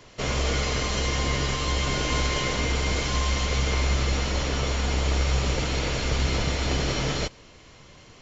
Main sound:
fan